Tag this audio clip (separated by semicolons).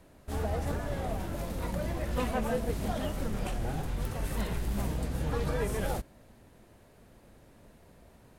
background-talking; crowd; fuss; Gandia; market; people; selling; Spain; street; talking